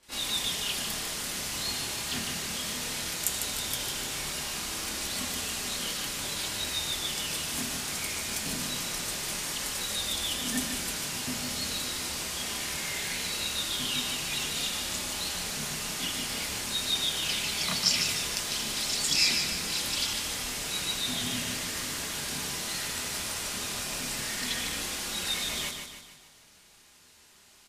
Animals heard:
Red-backed Scrub-Robin